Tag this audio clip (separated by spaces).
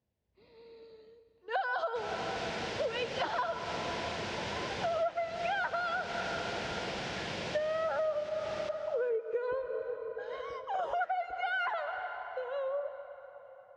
voice sad wake emotional tears up female crying acting scared no hurt whisper upset worried